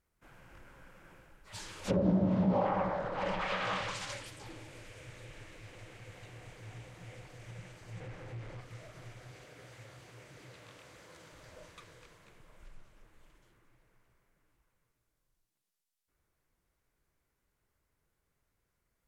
Old Toilet Flush
old, toilet, flush